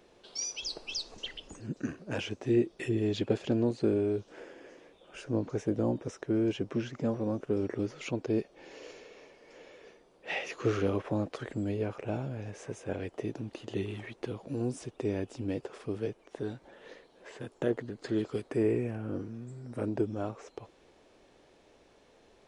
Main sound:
bird chirp